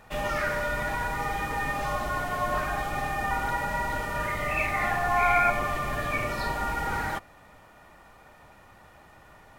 Two police cars and the firebrigade arrive somewhere close to my house. Something must have happened but I haven't found out what. After a while an ambulance and another police car are heading for more trouble somewhere else. Birds (sparrows, a blackbird and a crow) keep singing and children keep playing. Recorded with an Edirol cs-15 mic plugged into an Edirol R09 in the afternoon of the thirteenth of June 2007 in Amsterdam (the Netherlands)
ambulance, field-recording, human, noise, police-car, street, street-noise